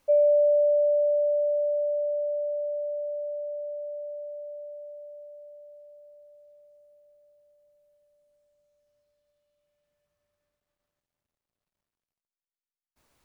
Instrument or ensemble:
vibraphone